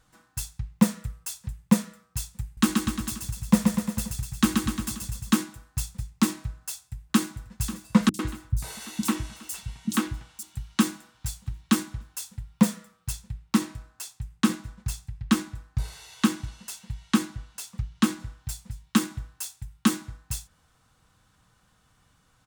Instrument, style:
drum kit, pop